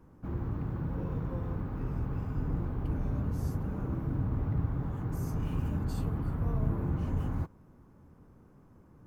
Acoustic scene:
car